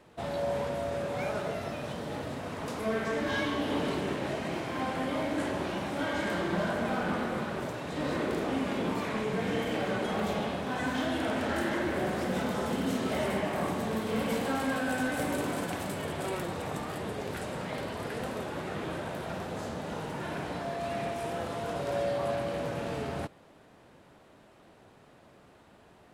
WALLA airport
airport, walla